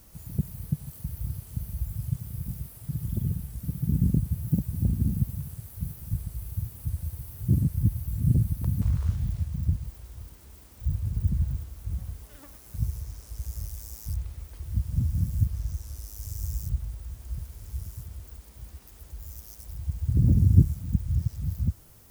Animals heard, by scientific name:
Stenobothrus nigromaculatus